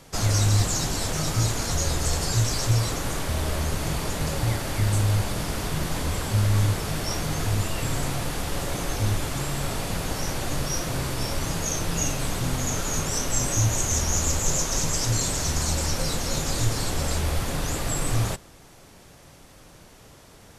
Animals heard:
Black-capped Tanager, Chestnut-capped Brushfinch